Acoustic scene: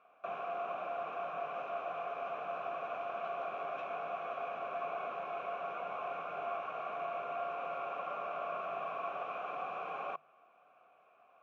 subway